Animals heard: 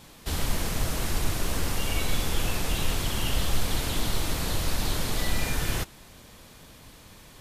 Ovenbird, Scarlet Tanager, Wood Thrush